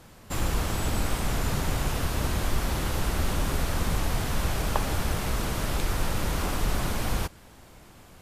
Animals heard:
Golden-crowned Kinglet